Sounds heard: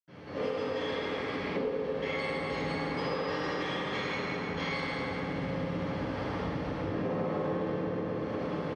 phone ringing, wardrobe drawer open close